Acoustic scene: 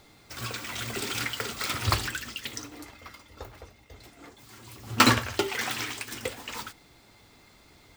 kitchen